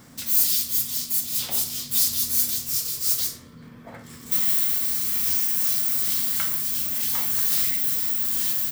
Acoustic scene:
restroom